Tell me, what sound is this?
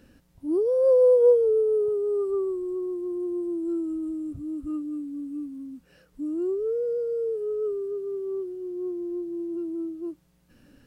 eerie sound that defies explanation